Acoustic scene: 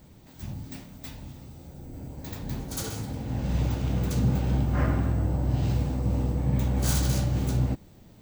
elevator